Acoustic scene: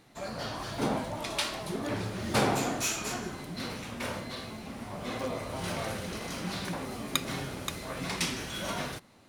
restaurant